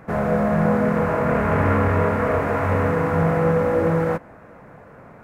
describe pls
404440 C S erokia corsica-s-sigj-erokia-remix-1-140bpm
remix, ambient, atmosphere, drone, soundscape, erokia, dark, pad, cinematic